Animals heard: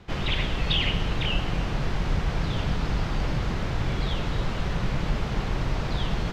Western Tanager